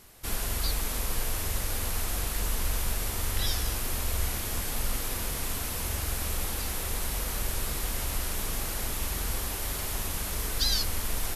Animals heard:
Hawaii Amakihi